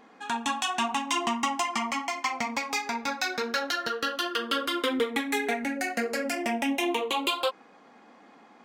Trance Pluck (185 BPM)
Trance pluck made from Serum